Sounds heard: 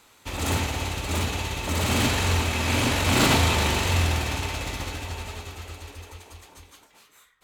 motorcycle, engine, motor vehicle (road), vehicle